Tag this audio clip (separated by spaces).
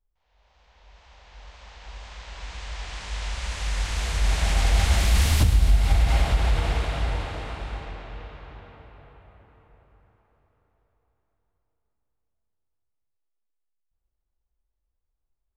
action awesome budget cinema cinematic deep design dope epic film free hit horror impact low low-budget mind-blowing movie orchestral raiser scary sound sub suspense swoosh thrilling trailer whoosh